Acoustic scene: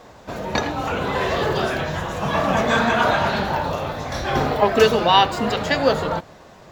crowded indoor